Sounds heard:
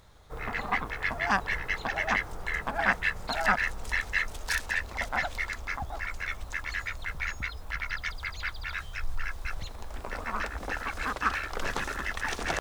fowl, livestock and farm animals and working animals, animal